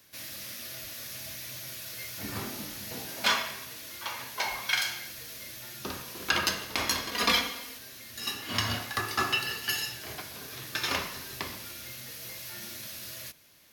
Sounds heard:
cutlery dishes, phone ringing, running water